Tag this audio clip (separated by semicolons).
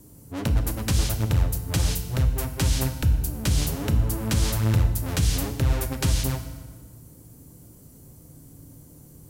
Dance; Electro; Loop; Minimal